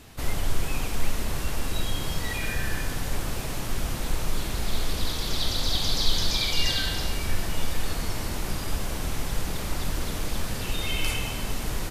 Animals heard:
Hermit Thrush, Ovenbird, Rose-breasted Grosbeak, Wood Thrush